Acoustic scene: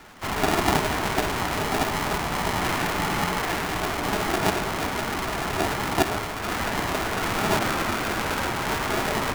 street